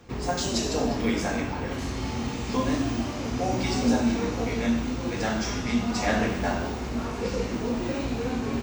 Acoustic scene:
cafe